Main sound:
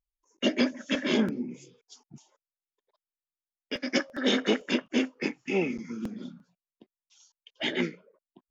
throat clearing